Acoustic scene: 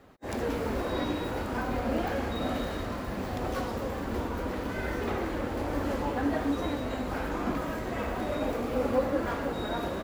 subway station